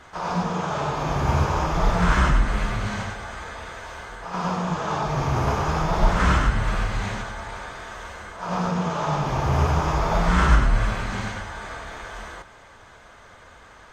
this is a looping sound effect. timing got screwy while making it so i dont have a bpm or even a time sig. made it with an old yamaha synth and a mac. makes me kind of nervlous when i lissen to it so it might work good whe you wanna confuze somebody or make them cautious.
sfx, fat, soundeffect, weird, tense